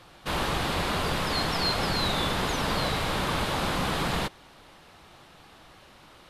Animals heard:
Cabanis's Ground-Sparrow